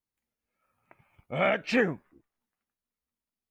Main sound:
sneeze